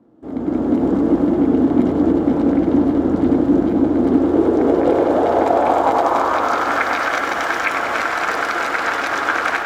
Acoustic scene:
kitchen